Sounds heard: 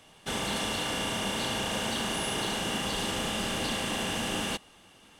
train, rail transport, vehicle